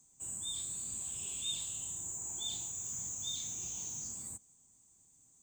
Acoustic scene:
park